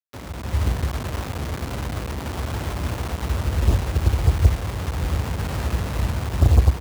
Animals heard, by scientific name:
Euchorthippus declivus